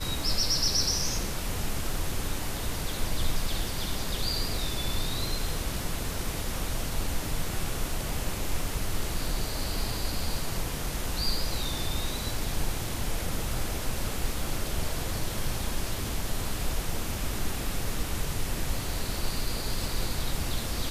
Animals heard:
Black-throated Blue Warbler, Eastern Wood pewee, Ovenbird, Pine Warbler